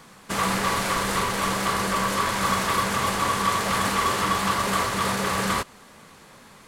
Ambi at the inside of a modern windmill with elevator going up and down.